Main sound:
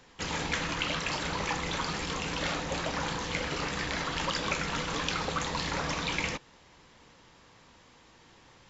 pump